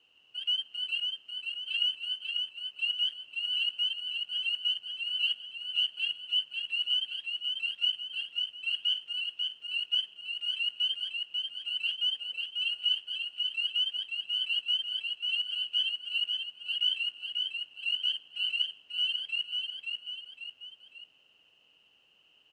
Spring peepers, medium close perspective, good stereo effect. A distant fog horn is barely audible. Recorded in northern Michigan, U.S.
field-recording, frogs, nature, spring-peepers